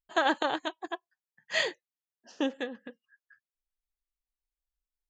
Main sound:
laughter